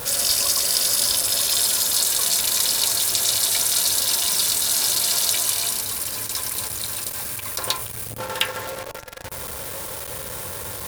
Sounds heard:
sink (filling or washing), water tap and faucet, domestic sounds and home sounds